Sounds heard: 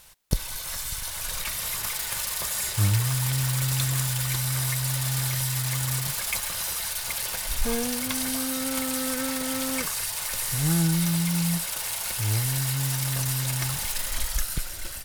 singing, human voice